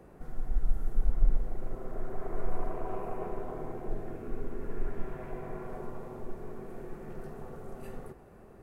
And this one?
Air Tone London With Helicopter
Recording of city scape late at night with helicopter scouting around close by.